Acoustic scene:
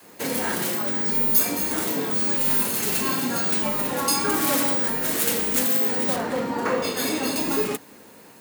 cafe